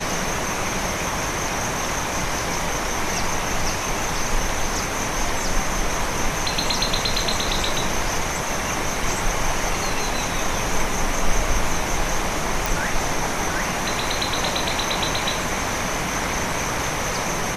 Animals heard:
African Bare-eyed Thrush